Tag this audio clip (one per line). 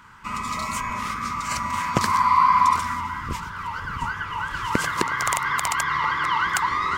clicks
drone
sculpture
siren
steel
strings
traffic
vibration
wind